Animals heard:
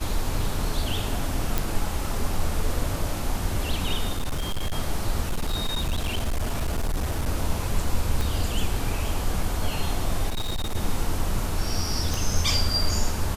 Black-capped Chickadee, Black-throated Green Warbler, Red-eyed Vireo, Scarlet Tanager, Yellow-bellied Sapsucker